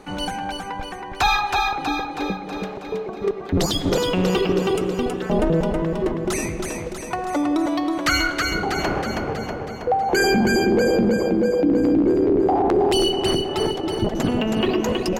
1 minute 06 second reel from my track “The Clock Sleeps” from my album Mechanisms 2. This reel has 4 splices.